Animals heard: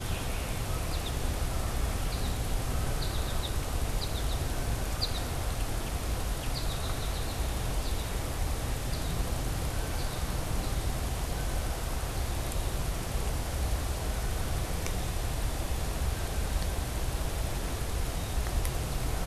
American Goldfinch, Scarlet Tanager